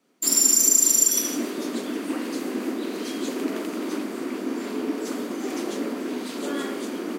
20160308 05.tropical.day
Dawn ambiance in a tropical, rural area, with insects, bird callings, some voices, and bubbling noise from a nearby hot tub. Recorded at Puerto Iguazu (Misiones, Argentina) using Soundman OKM capsules into FEL Microphone Amplifier BMA2, PCM-M10 recorder